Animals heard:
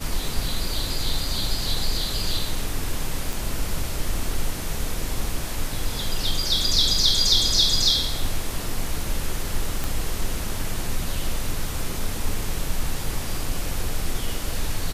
Blue-headed Vireo, Ovenbird